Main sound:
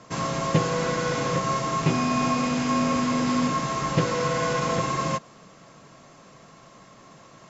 slide rail